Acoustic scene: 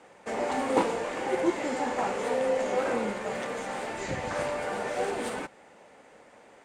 crowded indoor